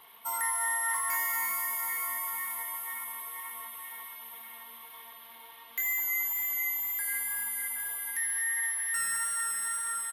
dead Verstorben
cinematic, synthesiser, planet, atmosphere, Melody, jupiter, technique, drone, sadness, reverb, venus, mars, voice, saturn, synth, space, sound-design, Background, mekur, processed, sci-fi, choir, ambience, Soundscapes, soundscape, thunder, UranusAtmospheres